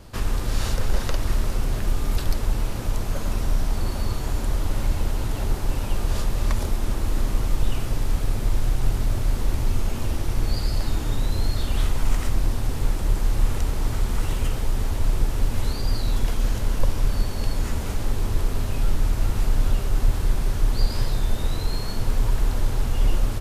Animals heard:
Black-throated Green Warbler, Eastern Wood pewee, Red-eyed Vireo